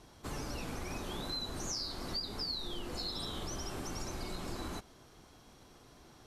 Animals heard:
Rufous-collared Sparrow